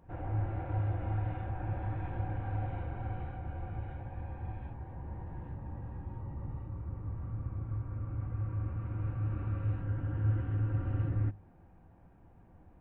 atmosphere sci-fi horror sndtrk 02
Same as the above file except reversed or turned backward.
audacity, filters, horror, processed, sci-fi, scream